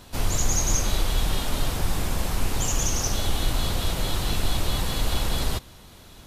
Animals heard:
Black-capped Chickadee